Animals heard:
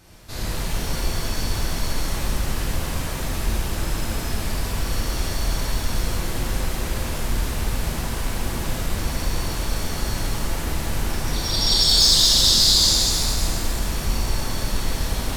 Black-throated Green Warbler, Chestnut-sided Warbler, Dark-eyed Junco, Ovenbird